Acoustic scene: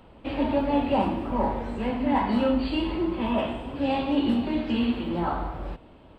subway station